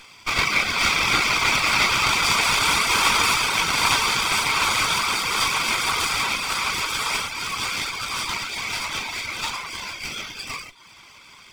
empty-toilet-cistern
Empty the toilet cister. Water sound.
cadena, empty